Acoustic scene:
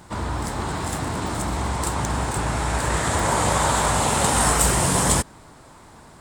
street